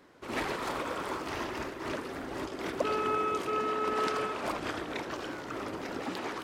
MAR OMAN 2
Another close recording of small waves on a stony beach in Oman. Nice crunch from the stones. (Mono 48-24; Rode NTG-2 Shotgun Mic/PMD 660 Marantz Portable Recorder.)
beach, dhofar, magoproduction, oman, sea, waves